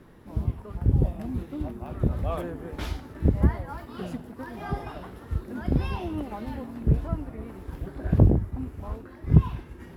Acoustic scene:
park